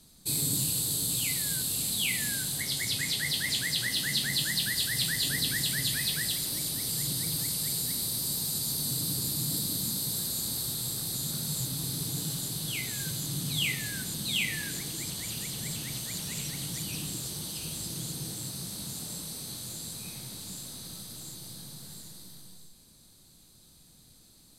Recording made about 7AM on a warm summer morning in late July. Recording made with my Zoom H4N using my home-made parabolic microphone. Notice the ebb and flow of the insects, almost mesmerizing.